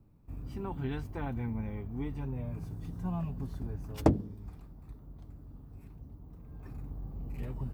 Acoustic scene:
car